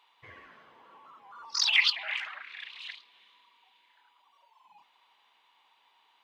ESERBEZE Granular scape 43
16.This sample is part of the "ESERBEZE Granular scape pack 3" sample pack. 4 minutes of weird granular space ambiance. Close encountering with aliens.
effect, space